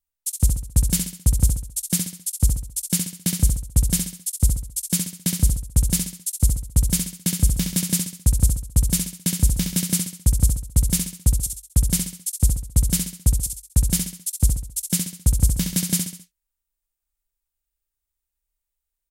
Blues beat 808 drum sound tempo 120
Here's a basic blues using an 808 drum sound with effects add.